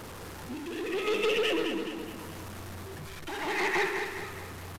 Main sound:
throat clearing